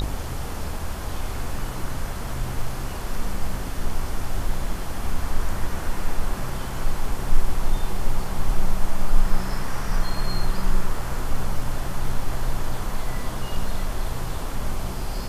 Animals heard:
Black-throated Green Warbler, Hermit Thrush, Ovenbird